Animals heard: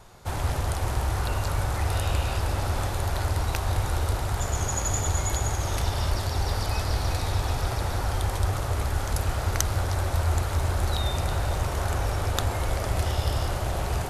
Downy Woodpecker, Red-winged Blackbird, Swamp Sparrow